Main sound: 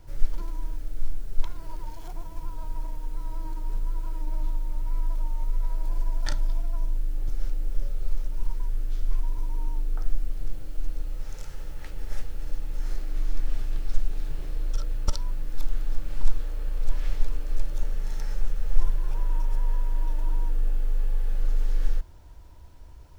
mosquito